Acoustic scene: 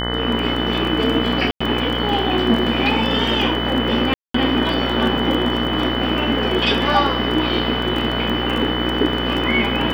park